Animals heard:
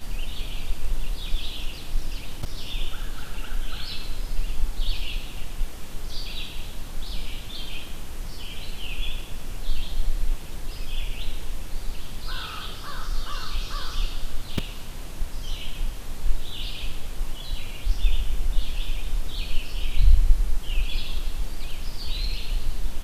American Crow, Ovenbird, Red-eyed Vireo